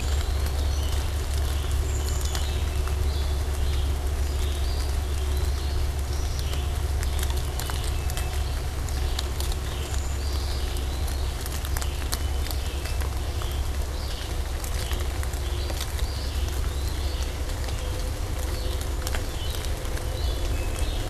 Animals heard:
Black-capped Chickadee, Eastern Wood-Pewee, Red-eyed Vireo